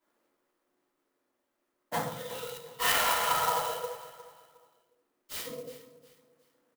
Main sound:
sigh